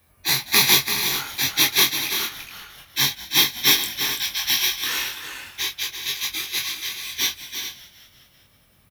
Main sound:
sniff